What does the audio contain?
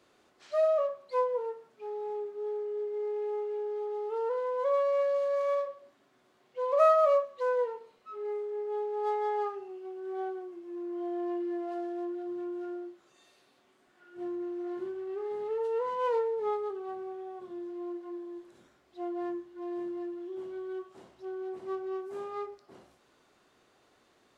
I recorded this Indian bamboo flute as a part of a sound check.
bamboo, flute, india